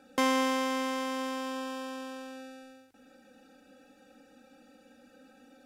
Preset Synth-Celesta C
Casio HZ-600 sample preset 80s synth